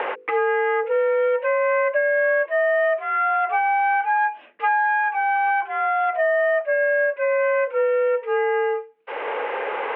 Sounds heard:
wind instrument and woodwind instrument, musical instrument, music